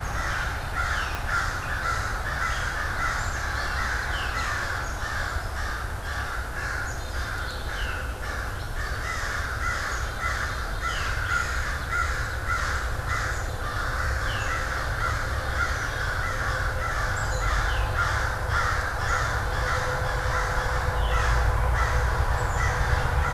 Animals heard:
American Crow, Black-capped Chickadee, Gray Catbird, Veery